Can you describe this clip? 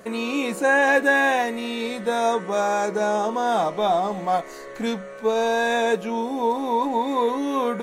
Carnatic varnam by Vignesh in Sahana raaga
Varnam is a compositional form of Carnatic music, rich in melodic nuances. This is a recording of a varnam, titled Karunimpa Idi, composed by Tiruvotriyur Thiyagaiyer in Sahana raaga, set to Adi taala. It is sung by Vignesh, a young Carnatic vocalist from Chennai, India.
carnatic, carnatic-varnam-dataset, iit-madras, music, compmusic, varnam